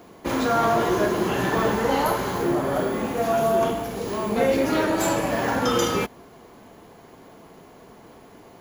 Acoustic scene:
cafe